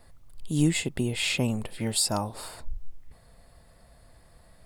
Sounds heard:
human voice